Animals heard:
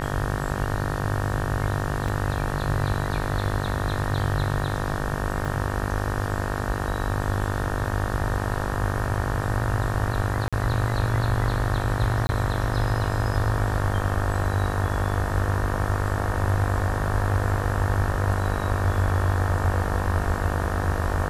Northern Cardinal, Song Sparrow